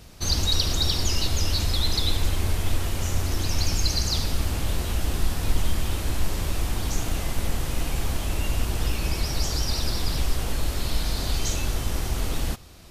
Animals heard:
Chestnut-sided Warbler, Indigo Bunting, Unknown, Yellow-rumped Warbler